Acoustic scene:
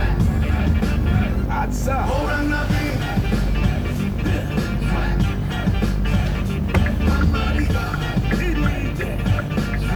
car